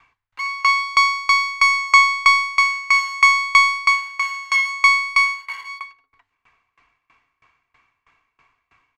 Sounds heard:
bowed string instrument, musical instrument, music